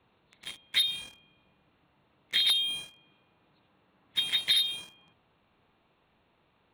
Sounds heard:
bicycle bell, alarm, bicycle, vehicle, bell